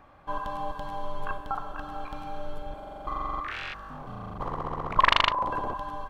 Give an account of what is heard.
A rhythmic sequence of sounds glitchy but melodic. I forget how I made this.
rhythm, sequence, glitch, digital